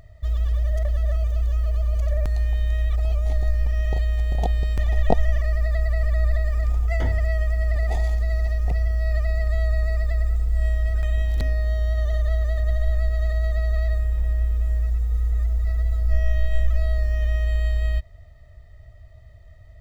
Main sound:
mosquito